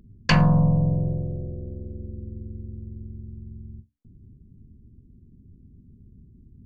1051 HARD BASS-F1-TMc-
An original electric bass emulation synthesized in Reason’s Europa soft synth by Tom McLaughlin. Acts as loud samples with MOGY BASS as medium, and MDRN BASS as soft samples in a velocity switch sampler patch.
bass, emulation, chromatic, multisample, electric